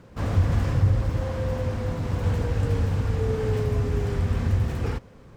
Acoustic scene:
bus